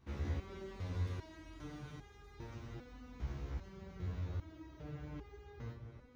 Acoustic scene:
residential area